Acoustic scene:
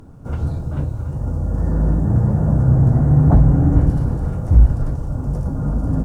bus